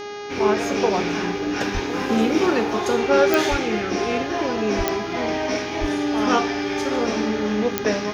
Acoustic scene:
restaurant